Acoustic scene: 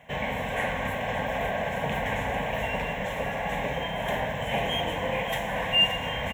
subway station